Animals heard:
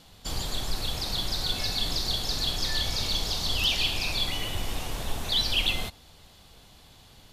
Black-capped Chickadee, Hairy Woodpecker, Ovenbird, Red-eyed Vireo, Wood Thrush